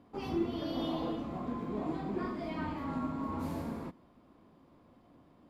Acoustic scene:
crowded indoor